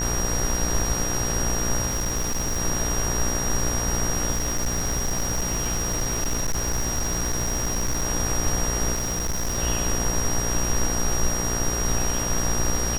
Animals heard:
Red-eyed Vireo